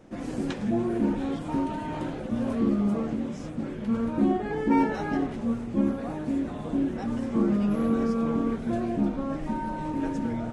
Sitting on an outdoor Paris cafe terrace some buskers started up across the road. The wind cooperated and I got this nice blend of chatting cafe sounds, passers by walking on the sidewalk, vehicles and a little of the popular Desmond/Brubek number 'Take Five' in the background. A very pleasant beer that was.